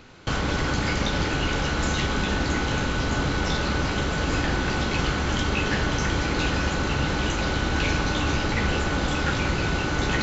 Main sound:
pump